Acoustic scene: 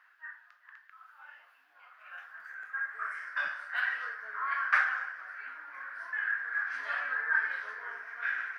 cafe